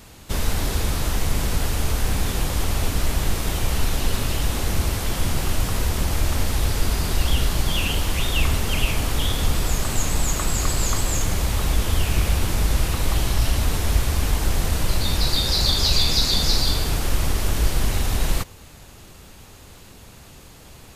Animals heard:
Black-and-white Warbler, Ovenbird, Scarlet Tanager, Veery